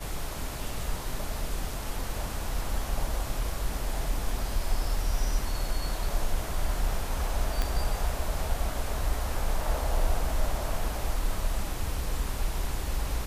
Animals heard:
Black-throated Green Warbler, Blue-headed Vireo